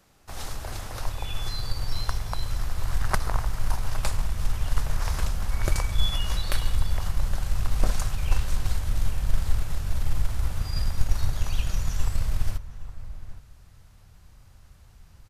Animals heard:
American Redstart, Hermit Thrush